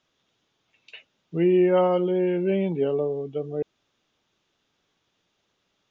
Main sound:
sigh